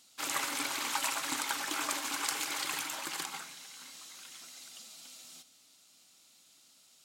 Flushing the toilet. Recorded by ZOOM H6.